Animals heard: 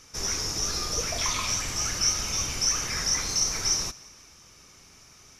Horned Screamer, Russet-backed Oropendola, Undulated Tinamou